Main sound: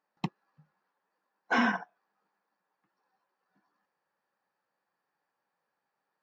sigh